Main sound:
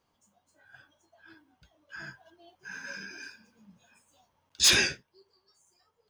sneeze